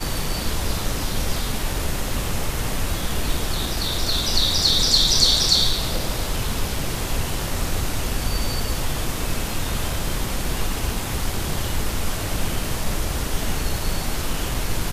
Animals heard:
Black-throated Green Warbler, Ovenbird